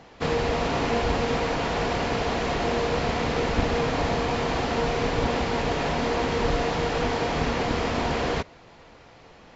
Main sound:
fan